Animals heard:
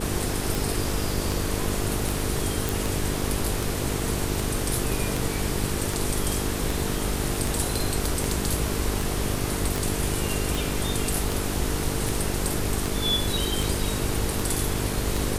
Orange-crowned Warbler